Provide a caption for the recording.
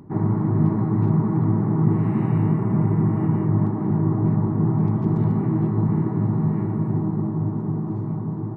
planet sound
Ambience for an alien planet. Ominous droning tones, deep, rumbling, and vaguely choral.
Recording Credit (Last Name): Frontera
alien, ambience, atmosphere, drone, futuristic, planet, sci-fi, soundscape, space